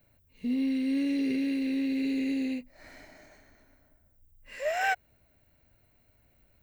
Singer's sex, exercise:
female, long tones